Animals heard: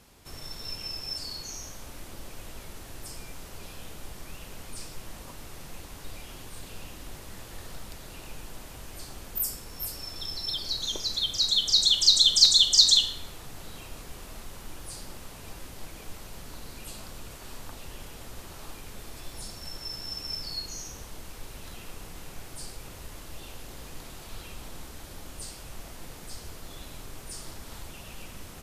Black-throated Green Warbler, Eastern Chipmunk, Ovenbird, Red-eyed Vireo, Scarlet Tanager